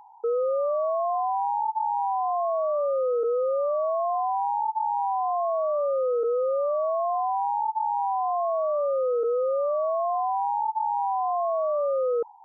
TAKHALLOUFT Farrah 2017 2018 POLICE-SIREN
It's a synthetised police siren. You can use it for a video, or a game for exemple.
I used audacity to make it.
To make it there is the different steps
- DTMF Tones carré fréquence 150 amplitude 0,8 (DTMF Tones square frequency 150 amplitude 0.8)
- Chirp Sinusoide fréquence début 460 fin 1300 amplitude début 0,8 fin 0,1 interpolation linéaire (Chirp Sinusoid frequency beginning 460 end 1300 amplitude beginning 0.8 end 0.1 linear interpolation)
- Dupliquer (duplicate)
- Inverser sens (Reverse direction)
- Normaliser( Normalize)
- Mixage et rendu (Mixing and rendering)
- Fondu d’ouverture ( Fade out openning)
- Fondu fermeture ( Fade out closing)
- Répéter le son x3 (repeat the sound x3)
911, alarm, ambulance, apocalypse, car, catastrophy, cop, emergency, fi, fire, firetruck, helicopter, high, nypd, pitch, police, police-scanner, rescue, scanner, sci, siren, sirens, traffic, zombie